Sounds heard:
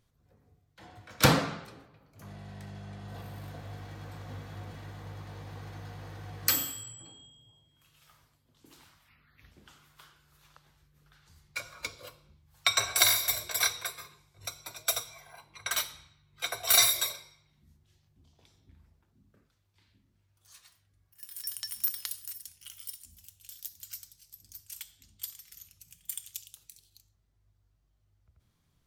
cutlery dishes, footsteps, keychain, microwave